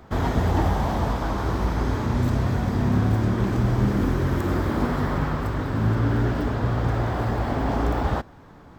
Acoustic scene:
street